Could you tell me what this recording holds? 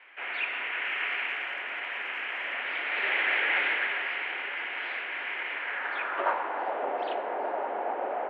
park city urban small winter birds light traffic distant seagulls Montreal, Canada
birds, seagulls, city, traffic, park, Canada, winter, light, Montreal, urban, distant, small